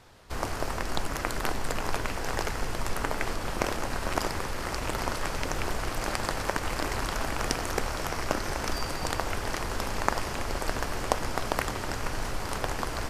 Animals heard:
Black-throated Green Warbler